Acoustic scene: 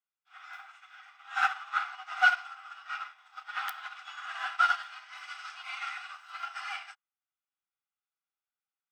cafe